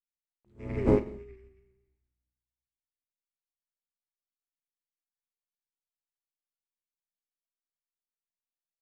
Spooky Sting
A soft sting made in Logic Pro X.
I'd love to see it!
musical, spooky, reveal, soft, moment, dissonant, hit, haunted, realization, theremin, dark, creepy, movie, stab, dramatic, sting, cinematic, instrument, film, short, quiet, inquisitive, eerie, chord, suspense, synth, stinger, drama, horror, tuba